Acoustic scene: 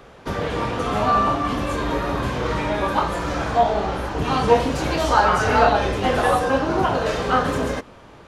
cafe